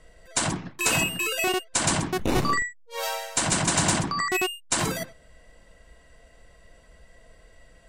video game
game, play, playing, retro, video